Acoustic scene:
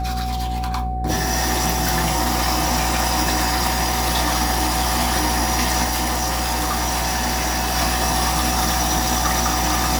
restroom